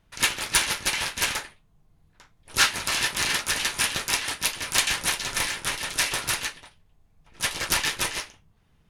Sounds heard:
rattle